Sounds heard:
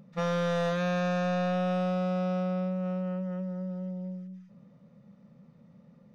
wind instrument and woodwind instrument, musical instrument, music